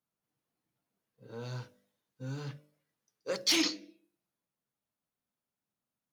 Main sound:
sneeze